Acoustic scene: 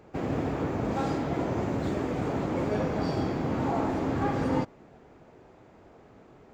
subway station